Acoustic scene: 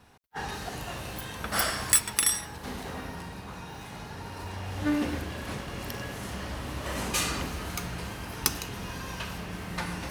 restaurant